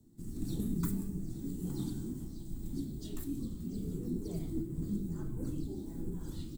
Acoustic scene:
residential area